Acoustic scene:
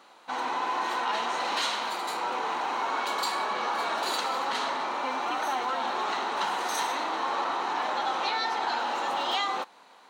cafe